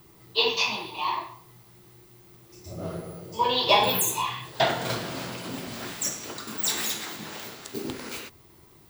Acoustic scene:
elevator